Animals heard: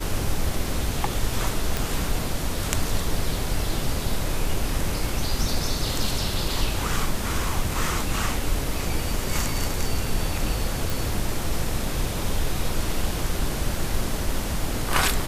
Northern Waterthrush, Ovenbird, White-throated Sparrow